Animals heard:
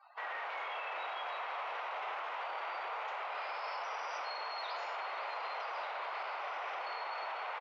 Black-throated Green Warbler, Hermit Thrush, Yellow-rumped Warbler